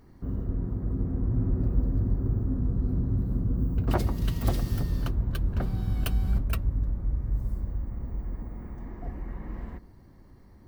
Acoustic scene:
car